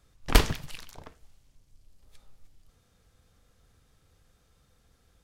bottle hit 11
Recording of a bottle of water being thrown against my chest or into a bucket containing more bottles and water. Recorded using a Rode NT1 microphone.